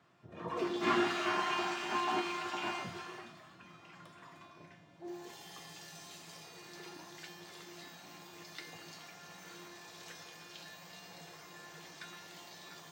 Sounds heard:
running water, toilet flushing